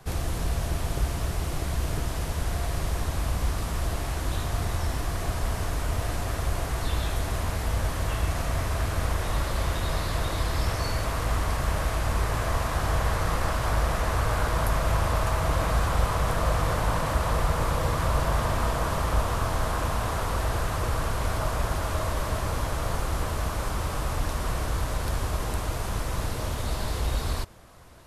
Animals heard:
Common Yellowthroat